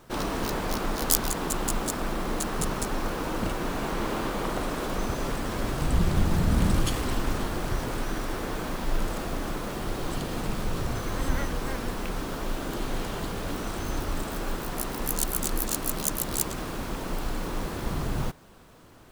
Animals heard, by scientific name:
Dociostaurus jagoi